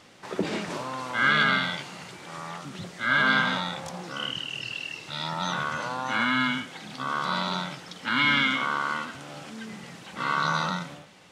Gnous-En nombre+amb
A lot of wildebeests during their migration in Tanzania recorded on DAT (Tascam DAP-1) with a Sennheiser ME66 by G de Courtivron.
tanzania, africa, gnu, wilbeest